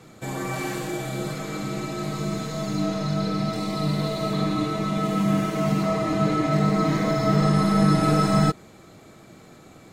A dark, glitchy ambient soundscape made in FL Studio.